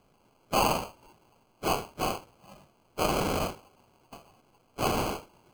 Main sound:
sniff